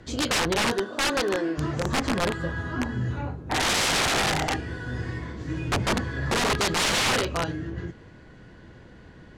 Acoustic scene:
cafe